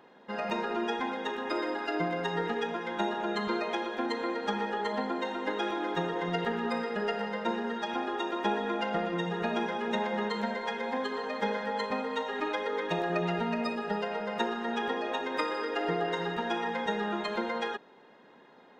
very emotional and dreamy lushful pluck sound creted using a 4play M4L device
made in albeton live.
string, pluck, film, movie